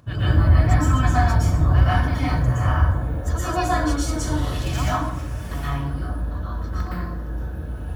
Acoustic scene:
car